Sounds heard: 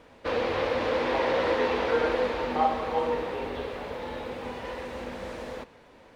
train, rail transport, vehicle